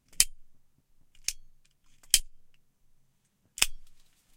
noise of a cigarette lighter, recorded using Audiotechnica BP4025, Shure FP24 preamp, PCM-M10 recorder
flame, smoking, tobacco, collection, gas, zippo, disposable, clipper, cigarette, lighter